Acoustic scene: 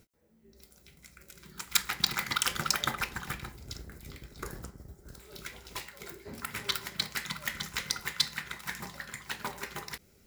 restroom